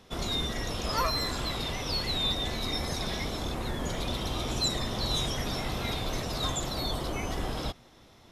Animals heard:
unidentified bird